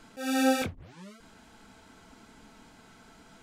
Good day. This atmosphere, texture sound make by Synth1. Hope - you enjoy/helpful
sounddesign, gamesound, fx, gameaudio, sound-design, sfx, effects